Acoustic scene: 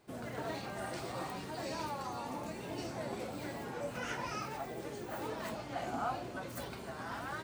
crowded indoor